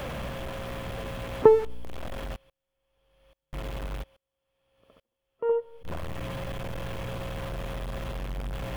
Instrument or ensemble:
electric guitar